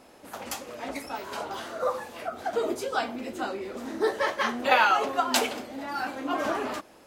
crowd int high school hallway light active